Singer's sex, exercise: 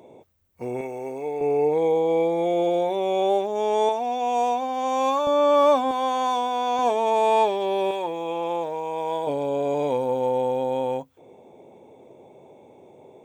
male, scales